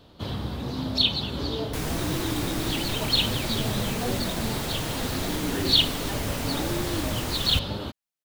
atmosphere-sunny-day-birds
Ambience of field of grass far form road. High noon, sunny day. Sounds of birds and hum of road far away. Recorded on Zoom H4n using RØDE NTG2 Microphone. No post processing.